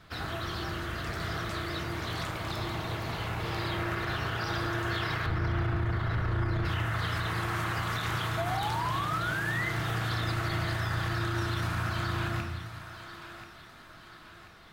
20180221 engine.along.marsh
Roaring vehicle approaches to a pond, Greater Flamingo callings in background. Sennheiser MKH 60 + MKH 30 into Shure FP24 preamp, Tascam DR-60D MkII recorder. Decoded to mid-side stereo with free Voxengo VST plugin
engine, field-recording, machine, nature, north-by-northwest